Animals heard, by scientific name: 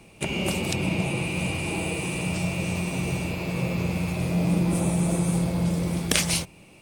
Psaltoda moerens